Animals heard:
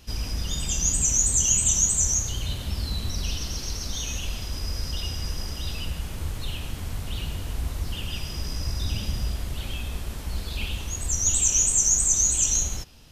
Black-and-white Warbler, Black-throated Blue Warbler, Dark-eyed Junco, Red-eyed Vireo